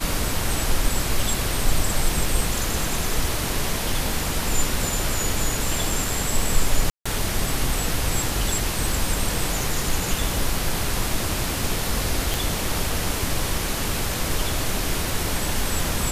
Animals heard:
Golden-crowned Kinglet, Western Tanager